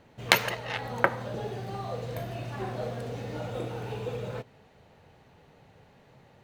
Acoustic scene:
restaurant